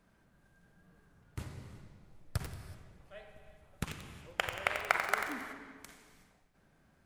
Recorded inside beachvolley location with 2 teams training